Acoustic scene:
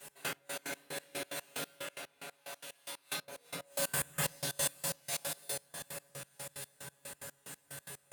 restroom